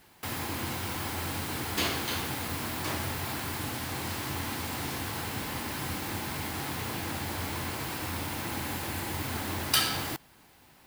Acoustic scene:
restaurant